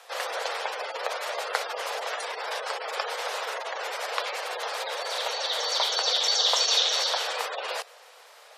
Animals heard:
Ovenbird